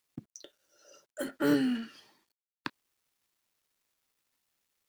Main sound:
throat clearing